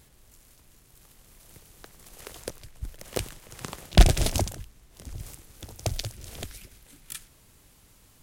Rotten tree trunk splits, close up, H6
A small old tree is breaking.
Recorded with a Zoom H6 / 41 khz / 16bit.
I used the XYH-6 mic.
trunk, break, tree, close-up, dark, small-trunk